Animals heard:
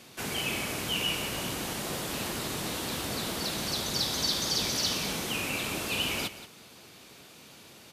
American Robin, Ovenbird